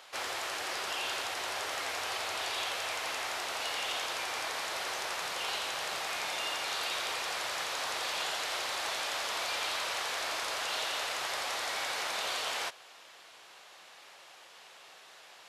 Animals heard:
Red-eyed Vireo